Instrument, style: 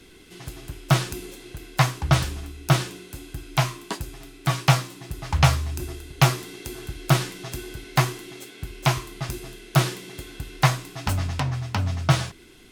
drum kit, rock